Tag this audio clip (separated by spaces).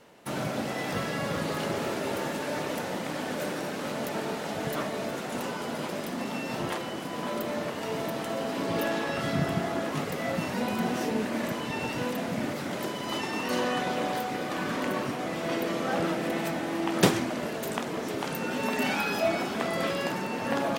field-recording Accordion city Paris street-music